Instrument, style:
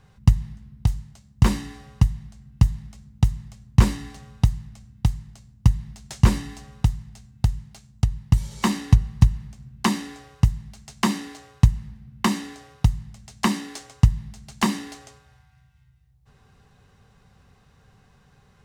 drum kit, rock